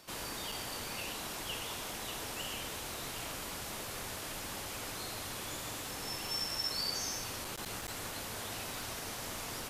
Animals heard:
Black-throated Green Warbler, Eastern Wood pewee, Scarlet Tanager